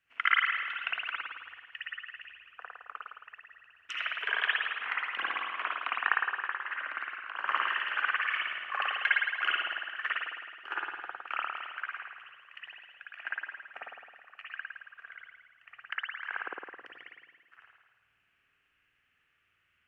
keyboard keys underwater
underwater recording of several computer keyboard keys hitting each-other.
OKM II Studio-> MD.